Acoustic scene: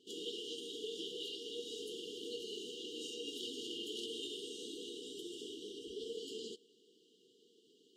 subway station